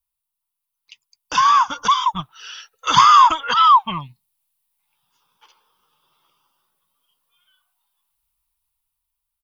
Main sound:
cough